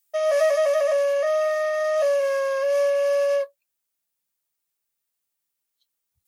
Poorly Played Flute
Poortly played melodies on a wooden flute I snagged from a vendor at a Mayan temple.
lo-fi, poorly-played, wooden-flute